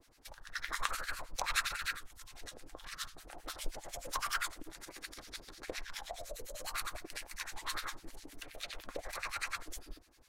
Cleaning Teeth
Tooth Brushing Sound.
brush, brushing, cleaning, teeth, tooth, toothbrush